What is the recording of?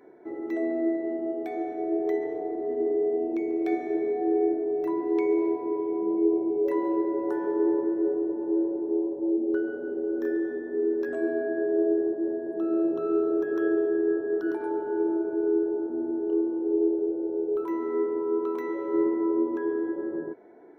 Sweet thang (instrumental edit)
Two detuned music boxes played in stereo against an vocoder soundscape.